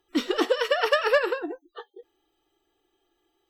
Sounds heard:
chuckle and chortle, laughter, human voice